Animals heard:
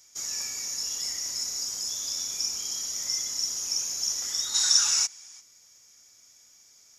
Hauxwell's Thrush, Piratic Flycatcher, Thrush-like Wren